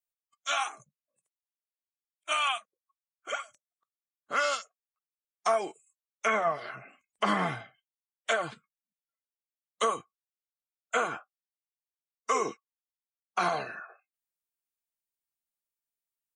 Some sounds of hurt. Recorded on a phone